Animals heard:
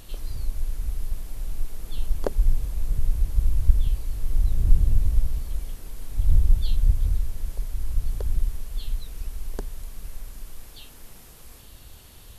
Hawaii Amakihi